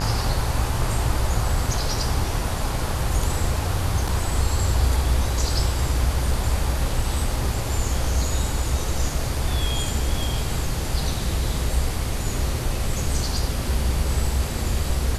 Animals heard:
Black-capped Chickadee, Blue Jay, unidentified bird